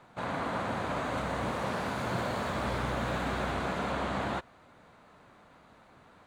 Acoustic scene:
street